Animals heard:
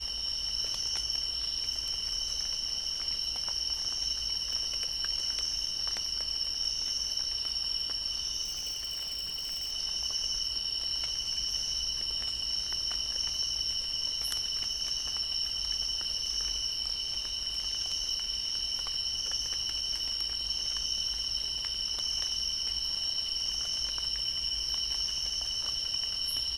White-eared Ground-Sparrow